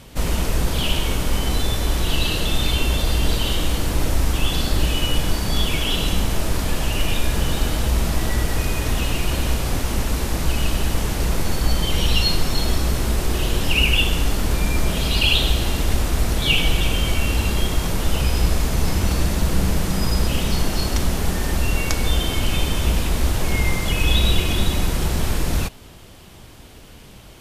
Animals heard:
Hermit Thrush, Red-eyed Vireo